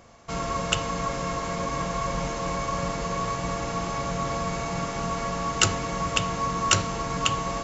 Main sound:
valve